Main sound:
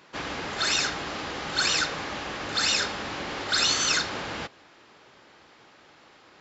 slide rail